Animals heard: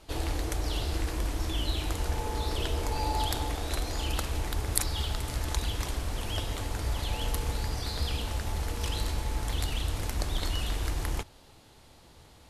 Eastern Wood-Pewee, Red-eyed Vireo